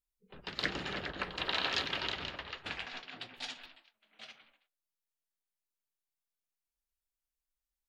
A short burst of falling blocks. Based upon a small pile of Jenga blocks falling on a hollow wooden floor.
block, falling, 252basics, bricks, pile, brick, collapsing, blocks